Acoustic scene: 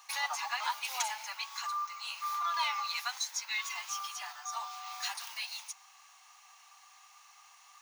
car